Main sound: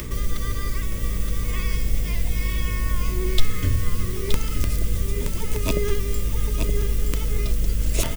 mosquito